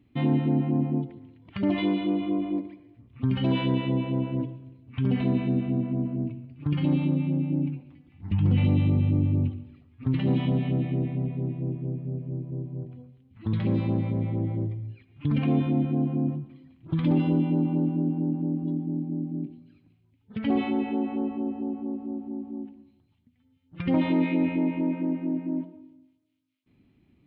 Jazz Vibe
140bpm, 70bpm, C, guitar, jazz, major